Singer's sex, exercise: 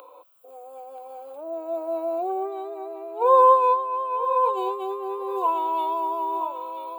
male, arpeggios